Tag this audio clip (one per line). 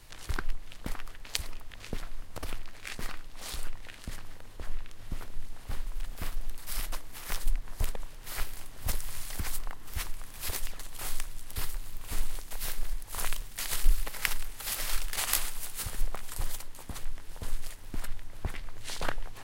walking
ground
footsteps
steps
gravel